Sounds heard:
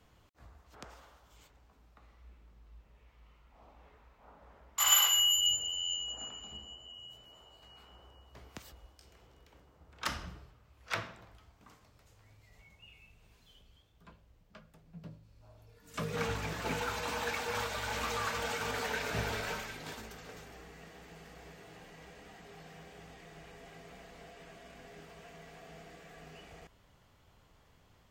bell ringing, door open close, footsteps, toilet flushing, window open close